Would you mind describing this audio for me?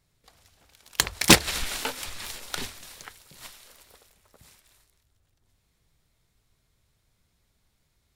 wood snap and dirt slide
Foley SFX produced by my me and the other members of my foley class for the jungle car chase segment of the fourth Indiana Jones film.
dirt, slide, snap, wood